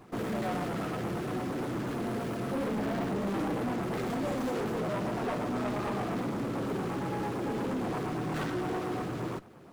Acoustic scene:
crowded indoor